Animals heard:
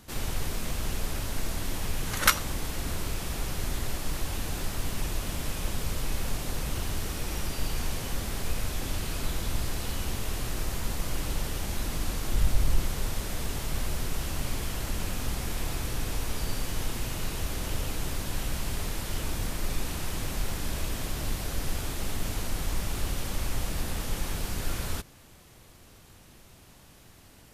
Black-throated Green Warbler